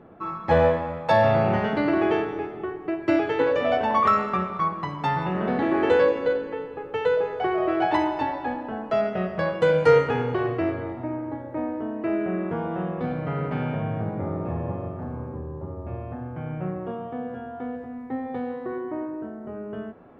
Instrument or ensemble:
solo piano